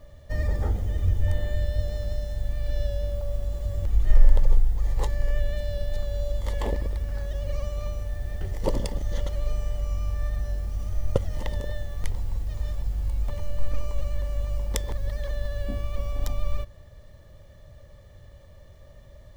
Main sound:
mosquito